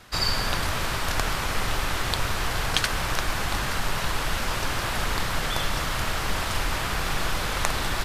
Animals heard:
Blue-headed Vireo, Winter Wren